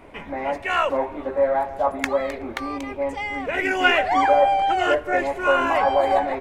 Horse race French Fry wins
This is a recording of a race at Arapahoe Park in Colorado. The crowd was really rooting for a horse named French Fry.
announcer, horse, horse-race, crowd, race